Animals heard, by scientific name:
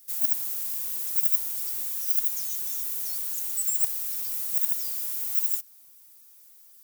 Poecilimon chopardi